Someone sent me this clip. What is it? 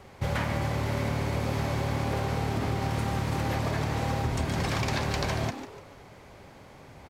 Crane ship unloading sand 1
A large crane unloading sand form a boat on a river near Delft. There also tiny sound of a duck, left near the end of the recording. Recordings made with a Zoom H2n with the microfoons set for MS-recording. MS-decoding is done manually.